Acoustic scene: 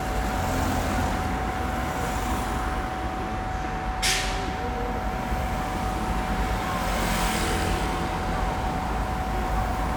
street